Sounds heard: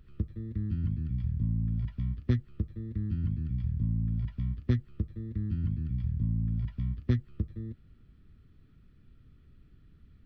bass guitar, guitar, plucked string instrument, musical instrument, music